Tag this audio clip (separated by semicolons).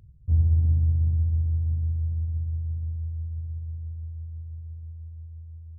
reverb; haunted; spooky; background; dong; creepy